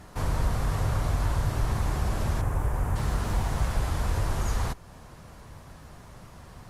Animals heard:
Eastern Kingbird